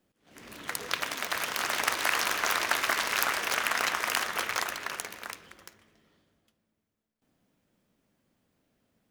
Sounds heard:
applause, crowd, human group actions